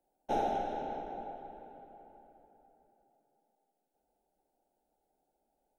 forehand far
Synthetic tennis ball hit, forehand, coming from the opponent.